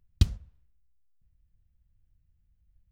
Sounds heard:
bass drum, drum, percussion, musical instrument, music